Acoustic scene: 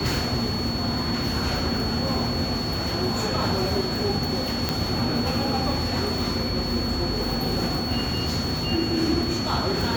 subway station